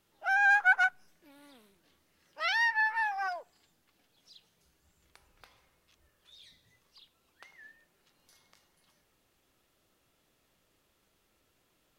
Cockatoo Chatter 01
Recorded with an Rode NTG 2 shotgun and Zoom H2. A chatty cockatoo